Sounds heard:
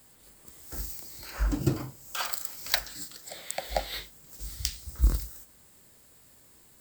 footsteps